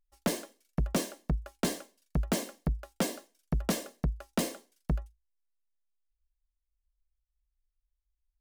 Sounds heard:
drum kit, percussion, musical instrument, music